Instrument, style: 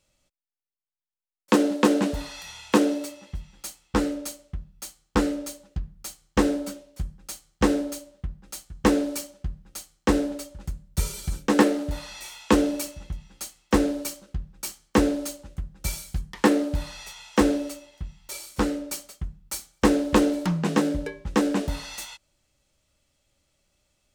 drum kit, soul